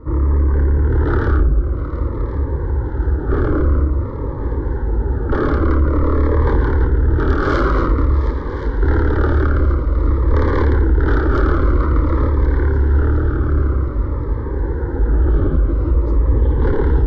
Storm Eunice from Open Window with Rattling Fluttering Roof Foil
Processed with compressor, limiter and EQ in Ableton Live 11.1, to make the sound fuller and more realistic.
In February 2022, storm Eunice blew across Europe, incl. here in the southern Limburg province of the Netherlands. Recorded from a room in a house, near a partly opened (tilted) window. A defining sound is the rattling, fluttering noise of a loosened foil underneath roof tiles.
wind, cyclone, gusts, storm-eunice, climate, open-window